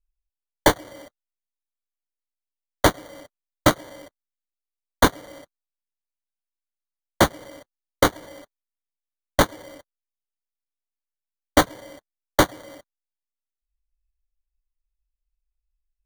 Trap Snare, 110 BPM
Drill, Snare, Trap